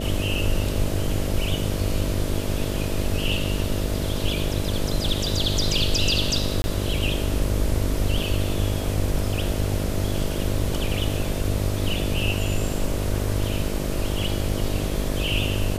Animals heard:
Eastern Wood pewee, Ovenbird, Red-eyed Vireo, Veery